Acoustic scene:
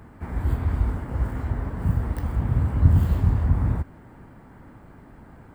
residential area